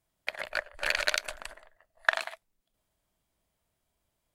Pill Bottle Quick Shaking out Pills
Shaking pills out of a pill bottle. This is one of multiple similar sounds in the same sound pack.